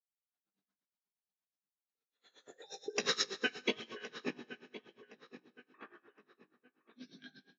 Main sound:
cough